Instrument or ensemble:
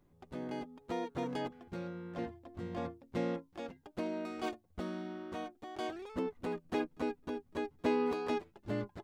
acoustic guitar